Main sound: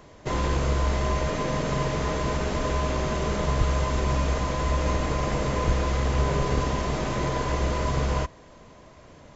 fan